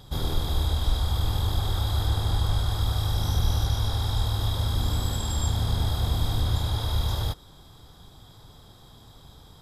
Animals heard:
Cedar Waxwing